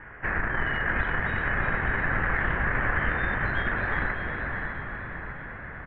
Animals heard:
American Robin, Hermit Thrush